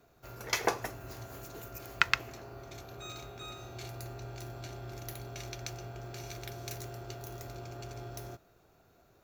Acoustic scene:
kitchen